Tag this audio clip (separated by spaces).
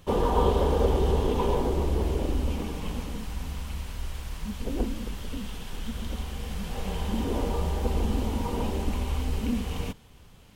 Fishman Golden-Gate-Bridge V100 bridge cable contact contact-microphone field-recording piezo sample sony-pcm-d50 wikiGong